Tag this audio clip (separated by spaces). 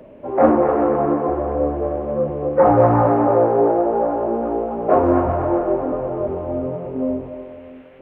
Blond Frank Lofi Ocean Piano